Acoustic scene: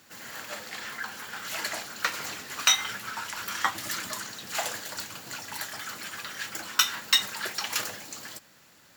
kitchen